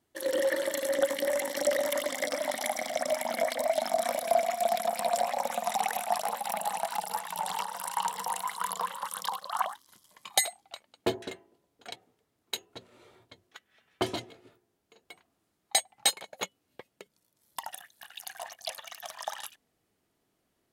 Pouring water from jug
drip, dripping, drop, drops, giessen, giesskanne, jug, kanne, liquid, por-out, pour, pouring, rain, raining, shower, splash, wasser, water, watering-can, wet